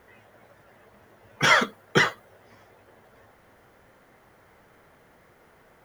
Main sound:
cough